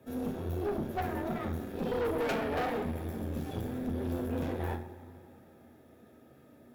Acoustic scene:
restaurant